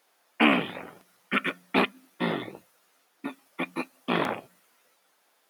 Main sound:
throat clearing